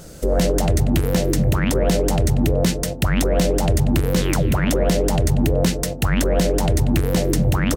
DnBbassline160bpm3+beat
Dark, acidic drum & bass bassline variations with beats at 160BPM
dnb, 160bpm, beat, bassline